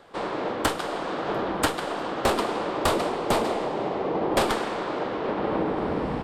Retracting target, shooting 45 caliber, 9mm, 22 caliber, from